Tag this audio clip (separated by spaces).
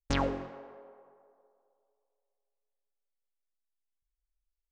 drum maschine percussion digital